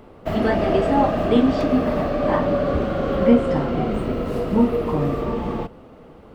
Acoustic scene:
subway